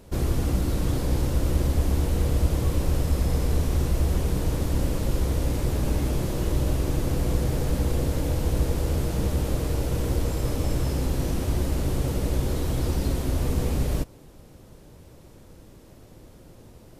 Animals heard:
Black-throated Green Warbler, Magnolia Warbler